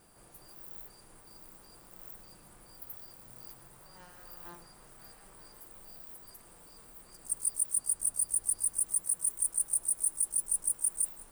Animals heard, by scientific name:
Poecilimon ornatus